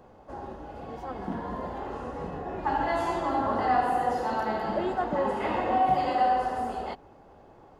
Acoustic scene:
crowded indoor